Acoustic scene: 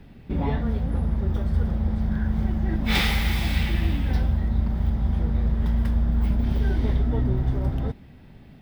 bus